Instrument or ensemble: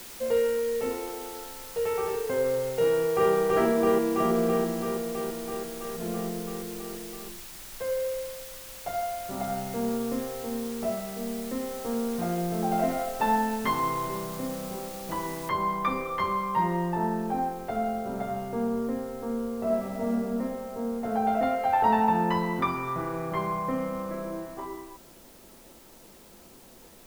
solo piano